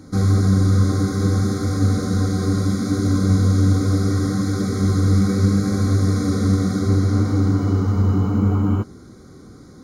dare-26 voicesynth spectral smeared
MBROLA-MB-EN1 voice in eSpeak monologues words randomly generated by Namelur.
Generated babbling is then processed by chain GRM Comb -> GRM Evolution -> UVI SparkVerb.
Some normalizing and hiss reduction applied after effects.
This is alternative realization of toiletrolltube's idea for sound creation with example implementation here:
dare-26, voice, evolving, soundscape